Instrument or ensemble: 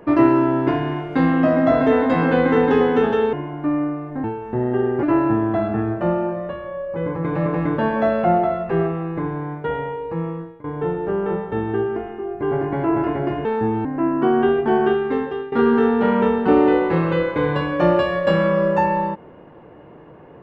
solo piano